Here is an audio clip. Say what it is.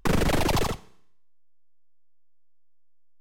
Retro Game Sounds SFX 158
soundeffect, audio, gameover, freaky, sounddesign, shooting, gun, gamesound, effect, sfx, weapon, gameaudio, sound-design, electronic